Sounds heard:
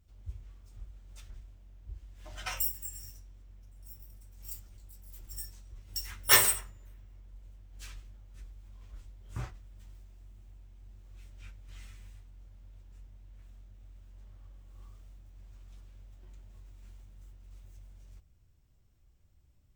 footsteps, keychain